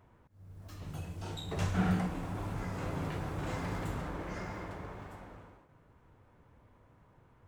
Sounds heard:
sliding door, door, domestic sounds and home sounds